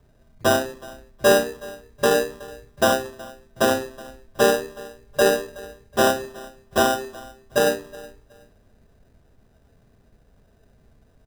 zulu 76 Gm PIANO 1
Roots rasta reggae
rasta, reggae, Roots